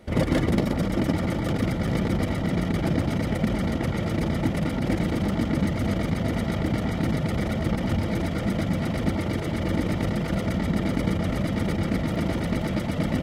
volodya motor 5
The heater in an old Volvo station wagon spins up, runs, and stops. It's very pronounced and, well, broken. Recorded in September 2010 with a Zoom H4. No processing added.
spin, volvo, motor